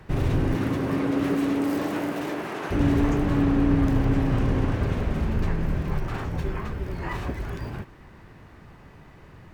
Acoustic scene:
bus